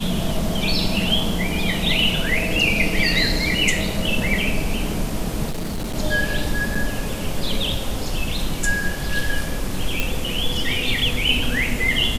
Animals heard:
Blue Jay, Red-eyed Vireo, Rose-breasted Grosbeak